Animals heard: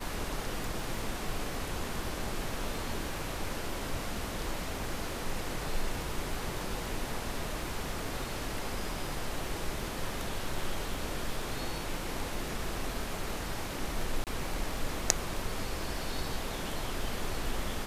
Black-throated Green Warbler, Hermit Thrush, Purple Finch, Yellow-rumped Warbler